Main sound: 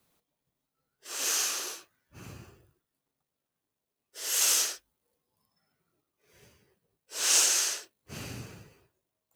sigh